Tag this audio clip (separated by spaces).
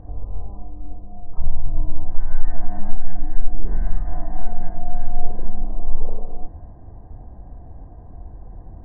ambient deep horror surrealistic